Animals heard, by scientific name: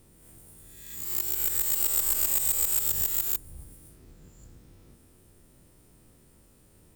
Pholidoptera macedonica